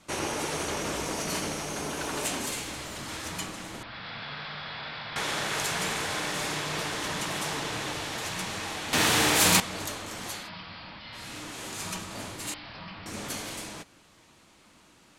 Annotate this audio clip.
02 - armature rolling stock
Sound of rolling armature stock, Recorded on reinforced concrete plant. Recorded on Zoom H6